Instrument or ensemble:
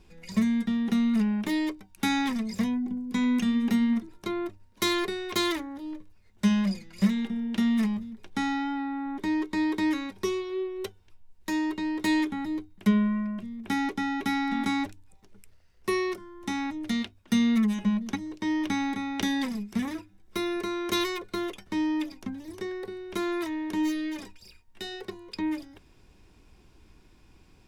acoustic guitar